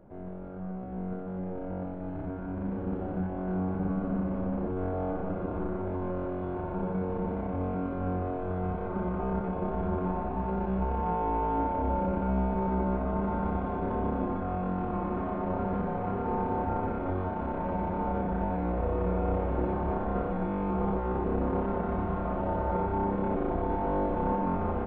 A drone created from processed sawtooth waveforms.
buzzing, drone, harmonic, metallic, resonant